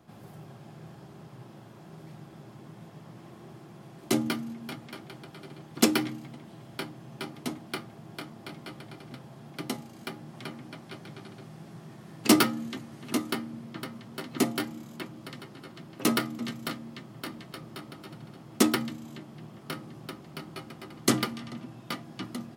A semi-open window closing and open by the wind blows
Recorded with iPhone 4S microphone